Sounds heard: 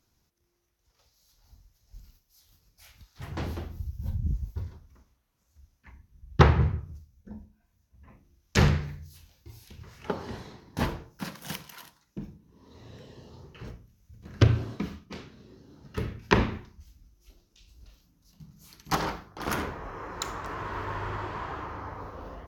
footsteps, wardrobe drawer open close, window open close